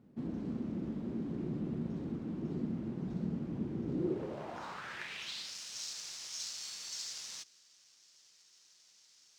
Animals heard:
Black-throated Green Warbler, Least Flycatcher